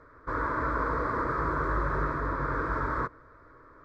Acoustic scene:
street